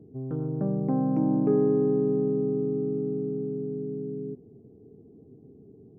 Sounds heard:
piano, keyboard (musical), musical instrument, music